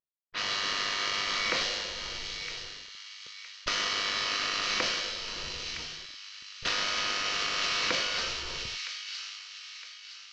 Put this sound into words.
Sound of door buzzer, long with opening the door